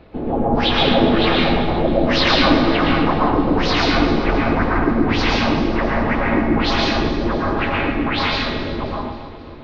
Noise Cache 5
Another weird sound made by "wah wah-ing" and echoing Audacity's noise choices.
noise, psychic, space, weird